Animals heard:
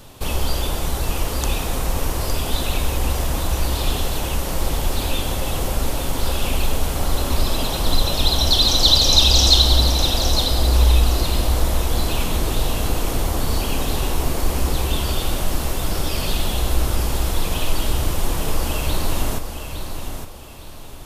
Ovenbird, Red-eyed Vireo